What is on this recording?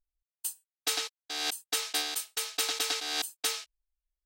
techno percusion loop
glitch, loop, percusion, snare, techno